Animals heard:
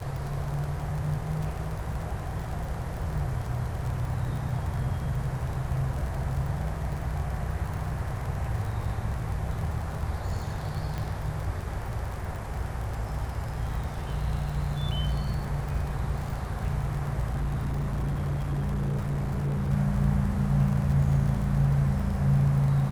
Common Yellowthroat, Wood Thrush